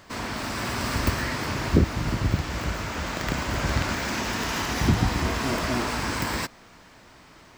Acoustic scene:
street